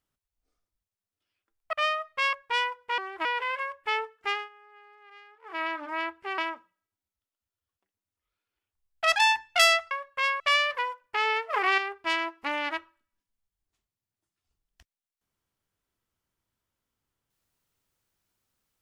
Jazzy trumpet lick over chords E and B, just me mucking around using a B-1 condenser at home. No effects have been added after recording.
i can i do play samples in 'to order' and take great pleasure in hearing what other people do with these samples...
lick, jazzy, trumpet